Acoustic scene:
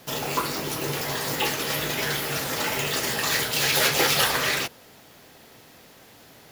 restroom